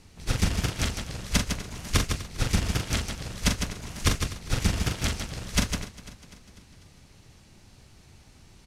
wax paper cut looped played backwards & layered with original
I took a clip from the audio I recorded of wax paper crinkling, cut a segment from it, played it backwards, put it on loop, layered it with the original, and this is what I got. There is an somewhat syncopated pattern to the sounds, but the audio is cut off before it makes a full cycle. Enjoy.
experimental, logic